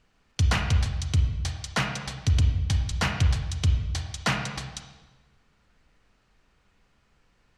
duppyRnB01 96bpm
slow bouncy RnB style beat with claps.
break, breakbeat, loop, beat, rnb, 96bpm, slow, funk, drum